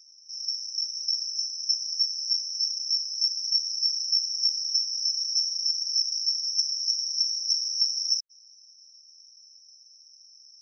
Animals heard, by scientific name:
Cyrtoxipha columbiana